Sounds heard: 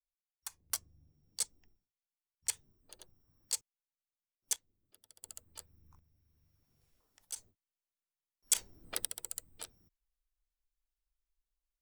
camera, mechanisms